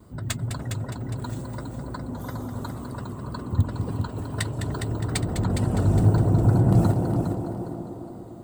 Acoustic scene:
car